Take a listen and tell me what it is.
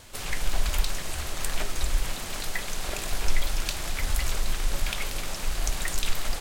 Rain, dripping water
Dripping water with some rain in the background